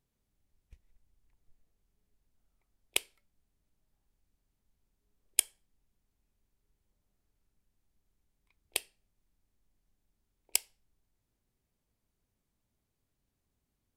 Recording of plastic light switch being flicked on and off.
push, switch, electrical, lamp, flip, switches, switching, plastic, light, off, electricity, light-switch, click, button, toggle, flick